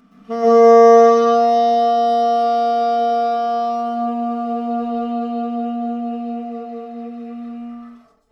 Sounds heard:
wind instrument and woodwind instrument, musical instrument, music